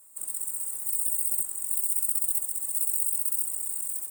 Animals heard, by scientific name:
Tettigonia viridissima